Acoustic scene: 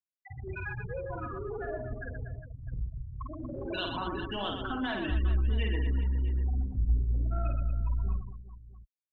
park